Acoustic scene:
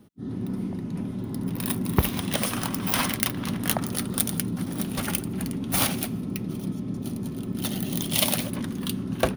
kitchen